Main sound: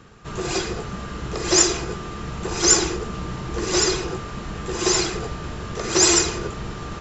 slide rail